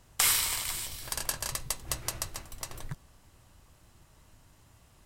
Stove Water Sizzle
Water was put on the bottom of a pot and then placed on a hot stove.